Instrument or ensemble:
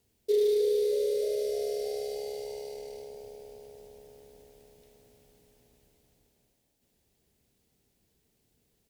mbira mavembe (gandanga)